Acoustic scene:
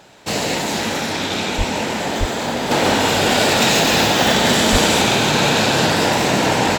street